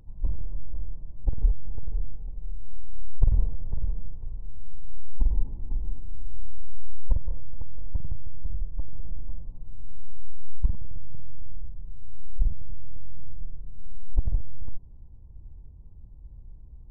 A rather rhythmic series of suspense drums.